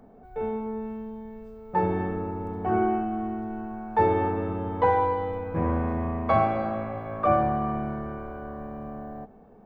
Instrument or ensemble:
solo piano